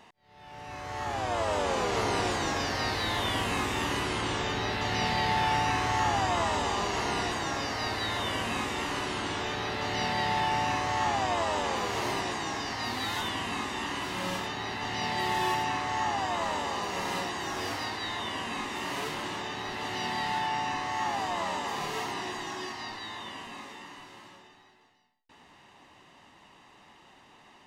digital intelligence
synth sound with a random nature
random, atonal